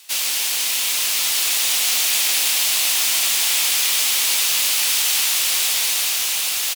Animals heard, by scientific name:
Chorthippus vagans